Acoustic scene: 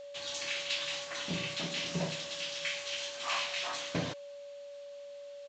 restroom